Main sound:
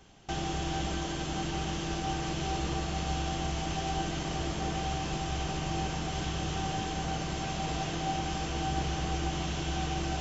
fan